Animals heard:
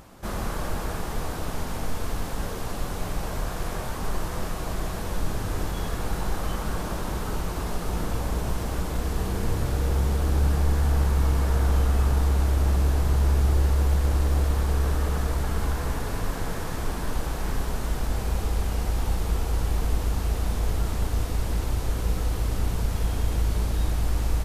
Hermit Thrush